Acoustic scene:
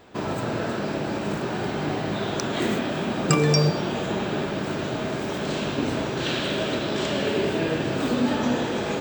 subway station